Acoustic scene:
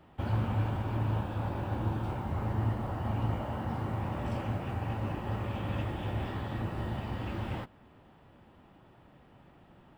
residential area